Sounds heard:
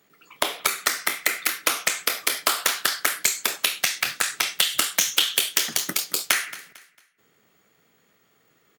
clapping, hands